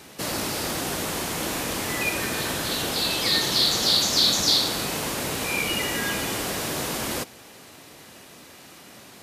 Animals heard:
Ovenbird, Wood Thrush